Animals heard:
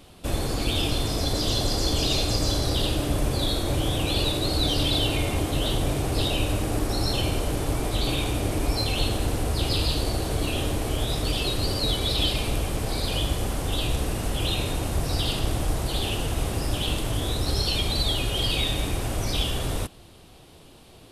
Ovenbird, Red-eyed Vireo, Veery